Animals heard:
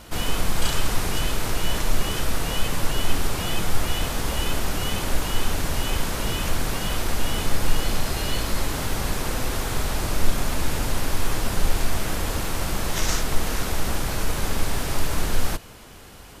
Red-breasted Nuthatch, Yellow-rumped Warbler